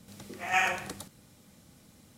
Recording of an African Grey parrot (about 50 years old) talking, recorded with Audacity and the built-in microphone on an iBook. Says "no".
parrot, talking